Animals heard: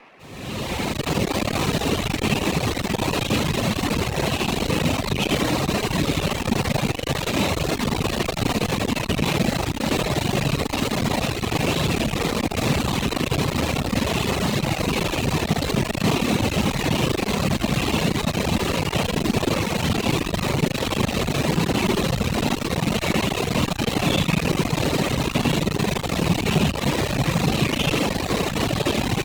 Red-eyed Vireo